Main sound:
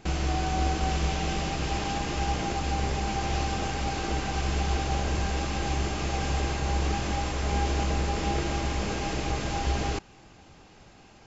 fan